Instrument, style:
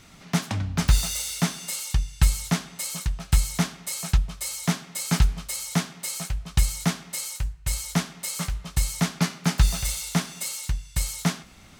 drum kit, jazz